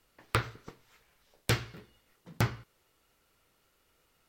anahel balon2 2.5Seg 8
bounce, ball, bouncing